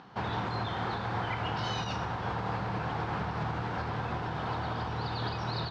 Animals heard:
Common Yellowthroat, Gray Catbird